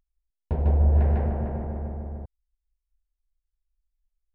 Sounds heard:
drum, percussion, musical instrument, music